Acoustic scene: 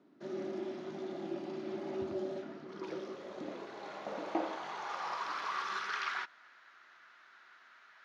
restroom